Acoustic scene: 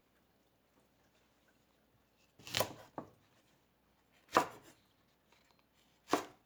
kitchen